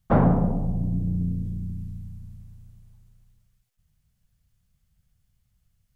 Plat mŽtallique gong mp lg
percussion, household